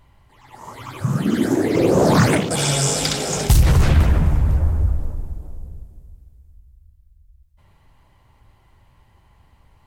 HITS & DRONES 20
Fx, broadcasting